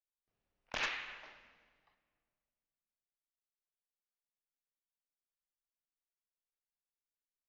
Sounds like two rocks hitting each other hard. Sounds kinda like an explosion too
rock, bang, explode, rocks, hit, smack, explosion